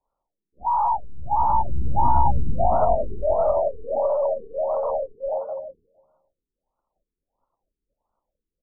granular passby. Created using Alchemy synth